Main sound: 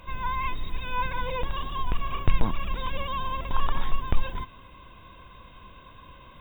mosquito